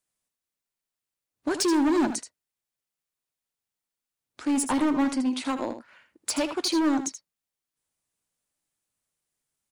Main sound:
speech